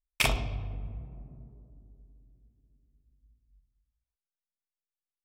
spotlight-stereo
large searchlight turning on in medium outdoor space. to make effect sound closer increase low-end. 2-channel stereo.
floodlight, movie-feature